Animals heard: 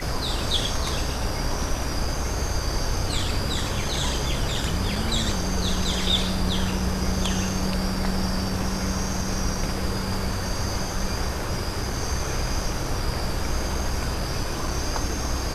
Boat-billed Flycatcher